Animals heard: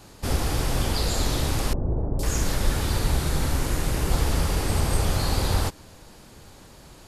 American Goldfinch, unidentified bird